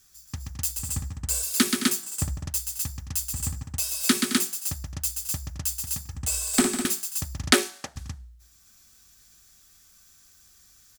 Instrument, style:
drum kit, funk